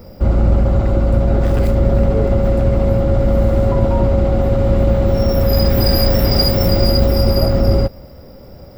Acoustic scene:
bus